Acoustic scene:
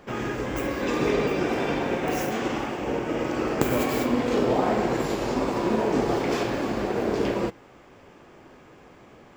crowded indoor